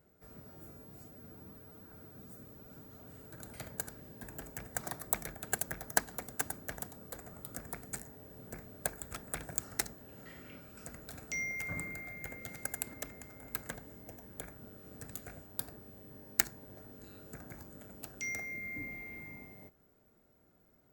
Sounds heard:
keyboard typing, phone ringing